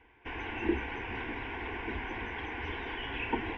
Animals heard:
Bronze Sunbird